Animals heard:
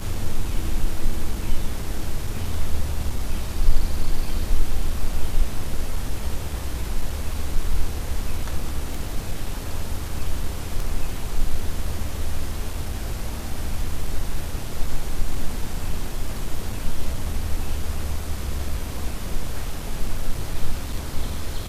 Ovenbird, Pine Warbler